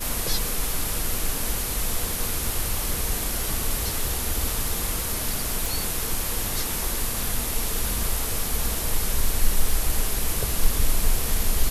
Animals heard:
Hawaii Amakihi